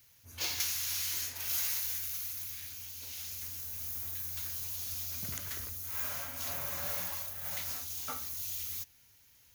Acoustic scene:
restroom